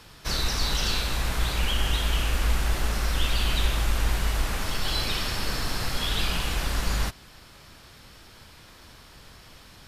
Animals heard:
Blackburnian Warbler, Ovenbird, Pine Warbler, Red-eyed Vireo